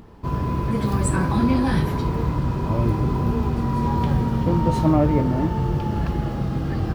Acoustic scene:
subway